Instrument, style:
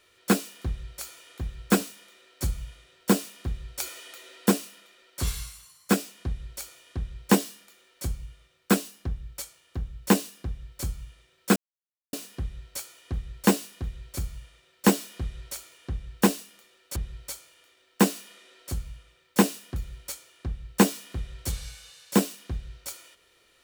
drum kit, rock